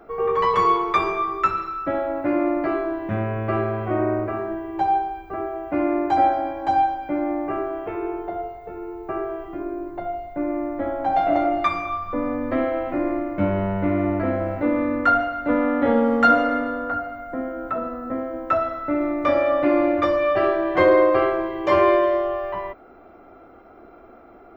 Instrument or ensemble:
solo piano